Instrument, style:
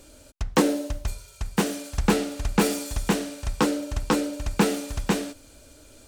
drum kit, rock